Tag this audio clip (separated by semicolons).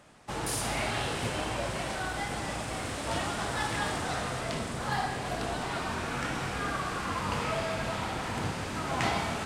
Basketball; Kids; School; Outdoors; Playing; Crowds; Ambience